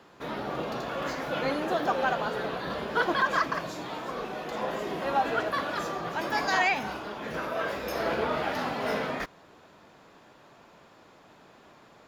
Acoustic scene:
restaurant